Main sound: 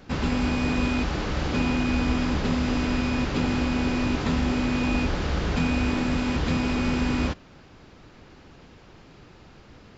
slide rail